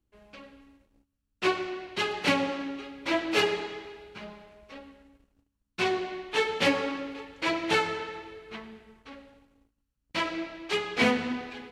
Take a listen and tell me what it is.
Cello E maj 55
loops, lo-fi